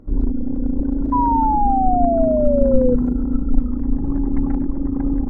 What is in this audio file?
One of four somewhat related sounds, somewhat droning, somewhat glitchy. It's late, I hit record, the red light scares me.
ambient, delay, drone, experimental, glitch